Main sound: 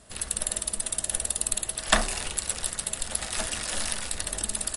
bicycle